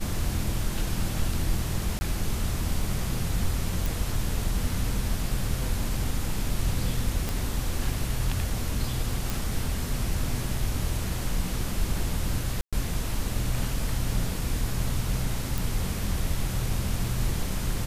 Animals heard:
Yellow-bellied Flycatcher